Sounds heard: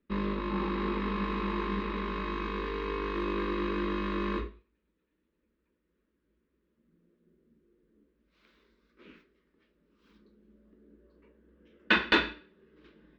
coffee machine, cutlery dishes